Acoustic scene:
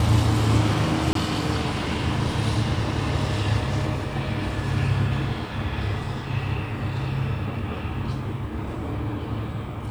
residential area